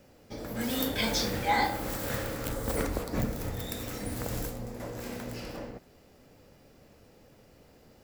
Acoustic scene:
elevator